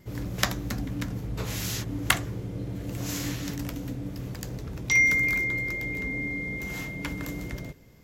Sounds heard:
keyboard typing, phone ringing